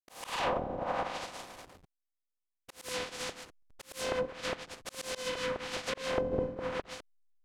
This is a nightingale in a very quiet environment, which is played 4 times slower. The gaps between the verses are removed, otherwise there would be always round about 20 seconds silence. The reverb is natural (no sound effects added), but sounds epic after slow downed with factor 4.
Recording distance to the nightingale was 5-6 meter.